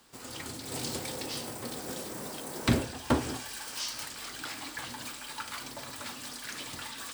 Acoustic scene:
kitchen